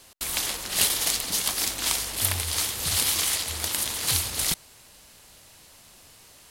LEAVES CRACKLING
leaves autumn crackling